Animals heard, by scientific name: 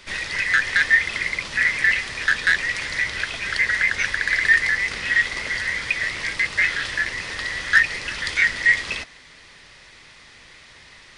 Boana bischoffi